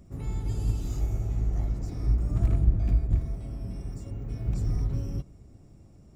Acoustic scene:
car